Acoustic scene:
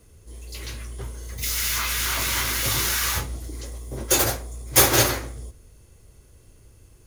kitchen